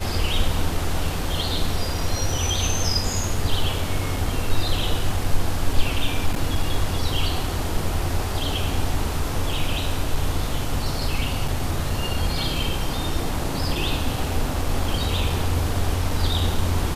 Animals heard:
Black-throated Green Warbler, Hermit Thrush, Red-eyed Vireo